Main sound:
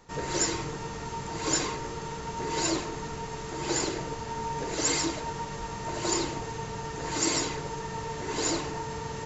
slide rail